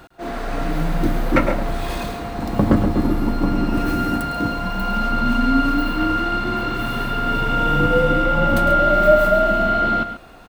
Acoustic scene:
subway